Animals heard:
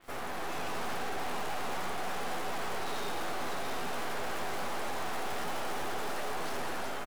Blue Jay, Red-winged Blackbird